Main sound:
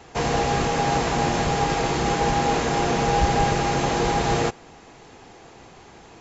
fan